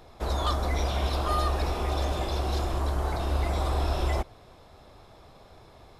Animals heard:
Canada Goose, Red-winged Blackbird